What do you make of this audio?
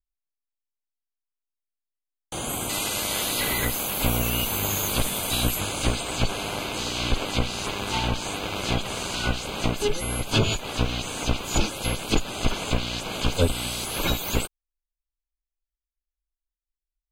Using a variety of 1980s radios connected via a headphone output to the computer, I tuned in - across the entire bandwidth - of the MW and LW channels. I also captured the static hiss of those bands, 'dead air'. There are small clips of various stations along the way but I was looking for that 'tuning in' sound that was so familiar when radio was the central part of every teenager's life.